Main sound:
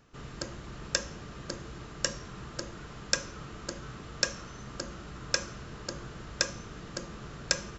valve